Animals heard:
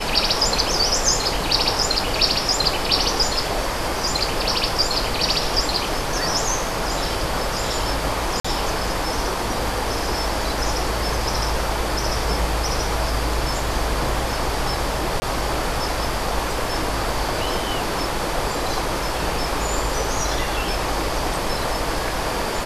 Cabanis's Wren, Yellow-bellied Elaenia